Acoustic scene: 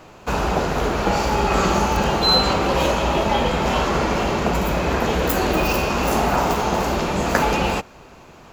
subway station